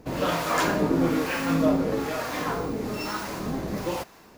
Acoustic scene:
crowded indoor